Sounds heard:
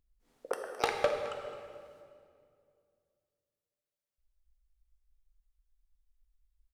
crushing